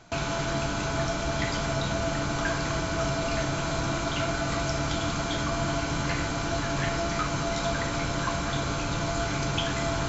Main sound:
pump